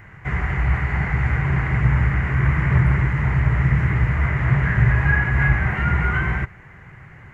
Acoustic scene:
subway